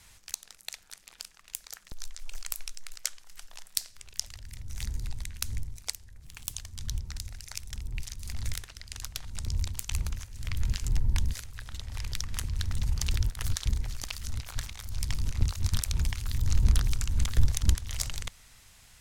This is a combination of plastic crackling, paper ripping and crumbling, sticks cracking and twisting, matches lighting, and a gas stove. All of which are moderately EQed and mixed in ProTools, but nothing is heavily processed. What is left is the illusion of a building fire.